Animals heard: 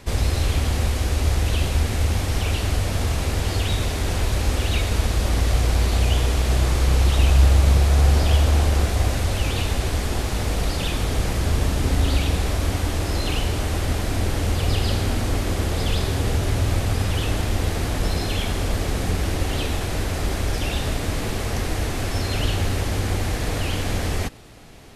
Red-eyed Vireo